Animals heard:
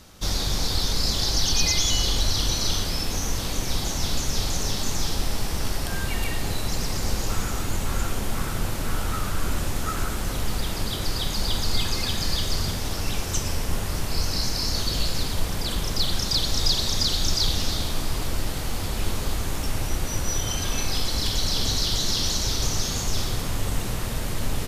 American Crow, Black-and-white Warbler, Black-throated Blue Warbler, Black-throated Green Warbler, Chestnut-sided Warbler, Mourning Warbler, Ovenbird, Red-eyed Vireo, Wood Thrush